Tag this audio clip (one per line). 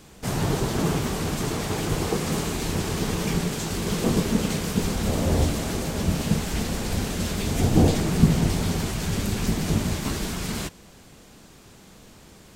unedited
Thunder
Thunderstorm
Rain
Ontario
Weather
Lightning
Storm
Canada